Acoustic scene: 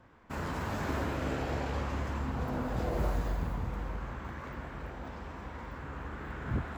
street